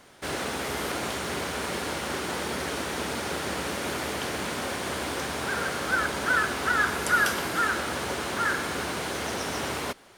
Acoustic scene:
park